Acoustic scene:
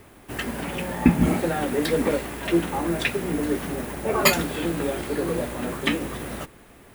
restaurant